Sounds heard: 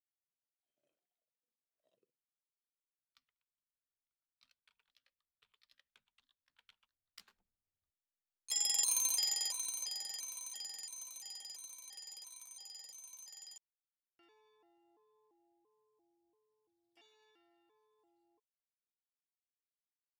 bell ringing, coffee machine, keyboard typing, phone ringing